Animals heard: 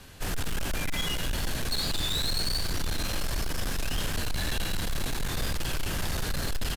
Eastern Wood pewee, Great Crested Flycatcher, Red-eyed Vireo, Winter Wren, Wood Thrush